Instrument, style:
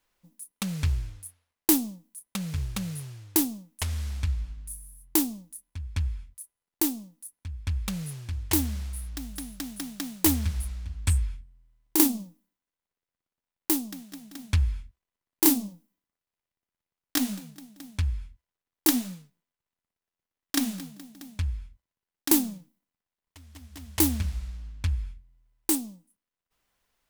drum kit, rock